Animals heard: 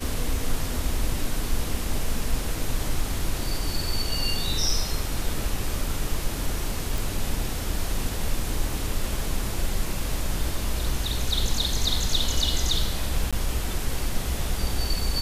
Black-throated Green Warbler, Hermit Thrush, Ovenbird